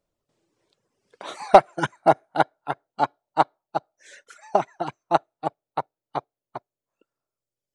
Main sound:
laughter